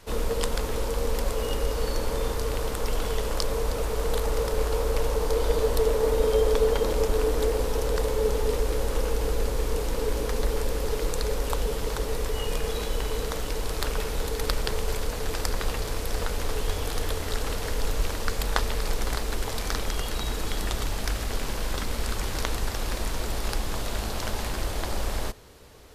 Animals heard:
Hermit Thrush